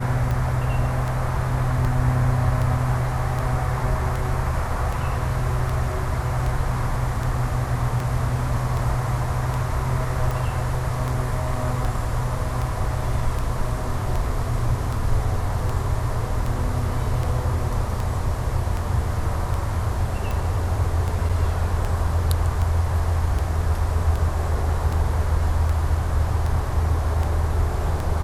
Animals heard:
Baltimore Oriole